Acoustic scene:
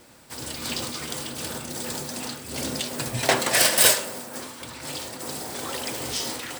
kitchen